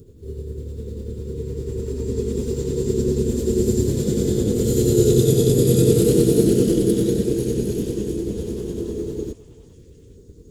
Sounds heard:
vehicle